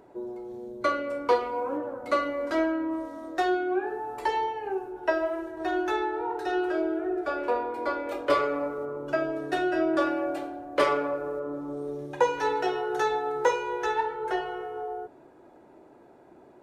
I played 2 minutes of the classic Mei Hua San Nong (梅花三弄), and recorded it with iPhone.
Gu, Chinese, string, music, Zheng, ancient, instrument